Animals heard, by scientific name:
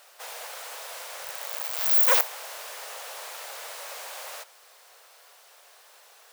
Poecilimon artedentatus